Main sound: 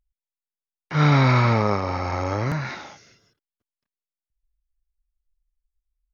sigh